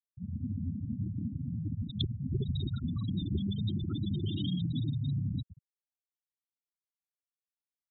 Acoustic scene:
residential area